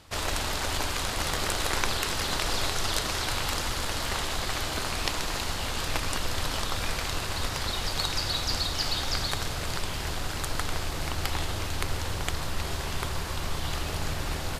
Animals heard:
Ovenbird